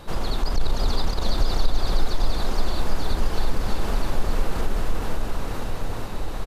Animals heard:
American Robin, Ovenbird